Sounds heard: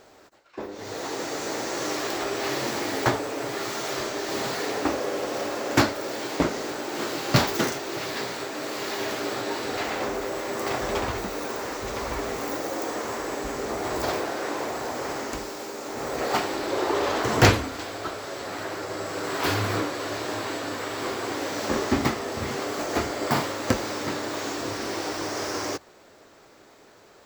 vacuum cleaner